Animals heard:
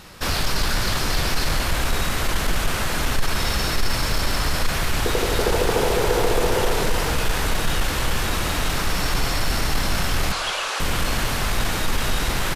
Ovenbird, Pileated Woodpecker, Pine Warbler, Red-eyed Vireo